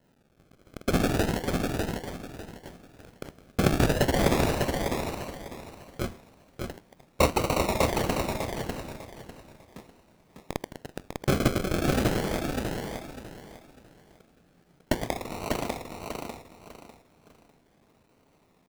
DiceRollingSounds Percentile
This file contains the sounds of percentile dice (pair of d10's) not included in other files for the set.
Dice rolling sounds. Number of dice: 1, 5, and 10+ samples. Type of dice: d2 (coin), d4, d6, d8, d10, d12, d20, d100 (two d10's). Rolling surfaces: wood, tile, and glass.
d100, dice, die, game, roll, rolling, rpg, throw, throwing